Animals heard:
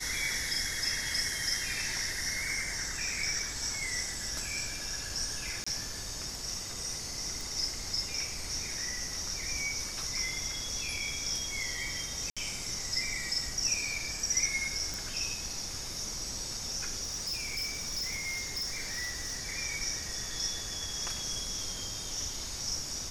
Amazonian Barred-Woodcreeper, Amazonian Grosbeak, Cinnamon-throated Woodcreeper, Grayish Mourner, Thrush-like Wren, White-necked Thrush, unidentified bird